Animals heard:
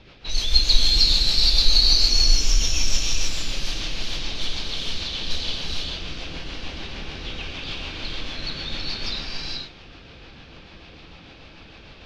Ovenbird, Winter Wren